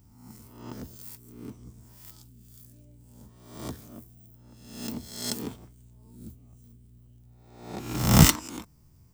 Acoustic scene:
kitchen